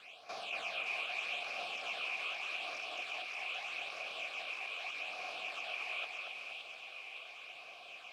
A brief but intense hail storm comes over my apartment and then goes on its way.Recorded with Zoom H4 on-board mics.